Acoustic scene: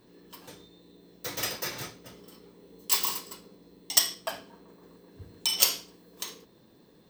kitchen